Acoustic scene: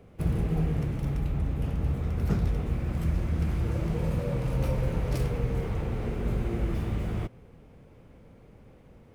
bus